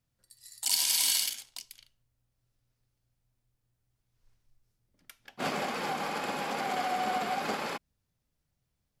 Coffee Beans in Grinder + Grinding
This is a recording of espresso beans being added to a coffee grinder with the grinding process.
This recording has not been altered.
Signal Flow: Synco D2 > Zoom H6 (Zoom H6 providing Phantom Power)
breville, coffee-grinder, espresso, grinding